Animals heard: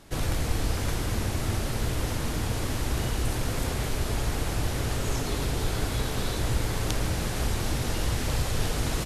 Black-capped Chickadee